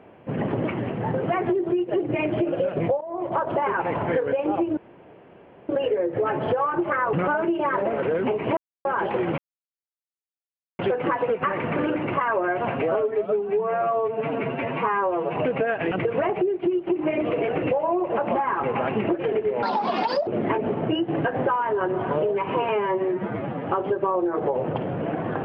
Refuge protest
A Refugee protest in Federation Square, Melbourne late 2013 in passing, recorded a segment from tram stop at Flinders st, on Lifes Good mobile phone, lo fi sample converted in softare